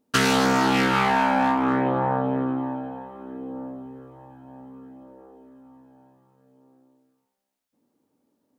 This sound was created using ZynAddSubFX software synthesizer.
Basically it's a distored 'pluged string' sound.
I used the integrated wave recording to sample the notes.